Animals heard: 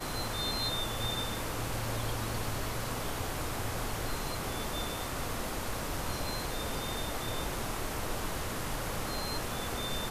Mountain Chickadee